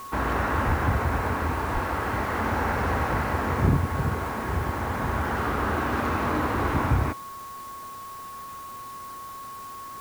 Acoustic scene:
street